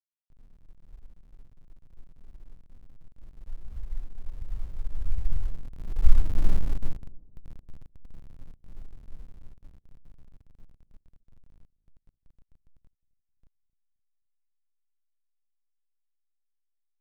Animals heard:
Eurasian Skylark, Hawaii Amakihi